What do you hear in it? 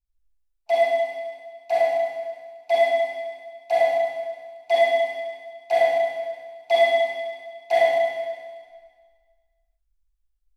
digital/modern 8 seconds timer - by Damir Glibanovic